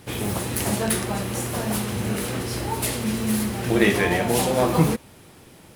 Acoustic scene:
crowded indoor